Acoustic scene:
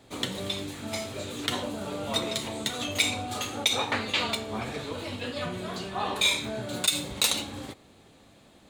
restaurant